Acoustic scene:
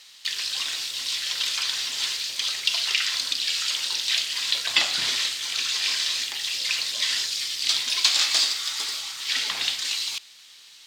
kitchen